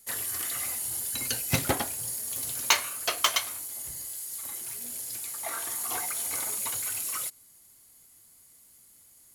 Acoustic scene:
kitchen